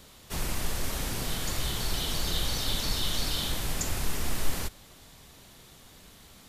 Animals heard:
Eastern Chipmunk, Ovenbird